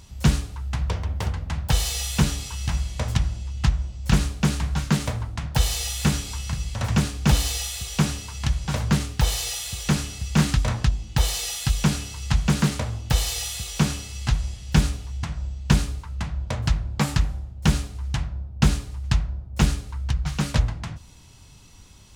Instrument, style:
drum kit, jazz